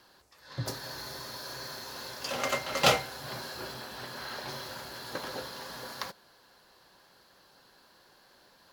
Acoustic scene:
kitchen